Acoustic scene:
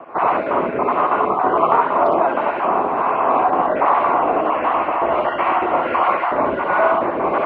street